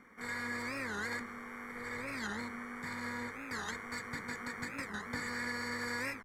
Dremel machine sound. Hand held rotary machine sound in contact with a metallic surface. Sound Recorded using a Zoom H2. Audacity software used by normalize and introduce fade-in/fade-out in the sound.
dremel, Hand, Held, machine, rotatory, UPF-CS12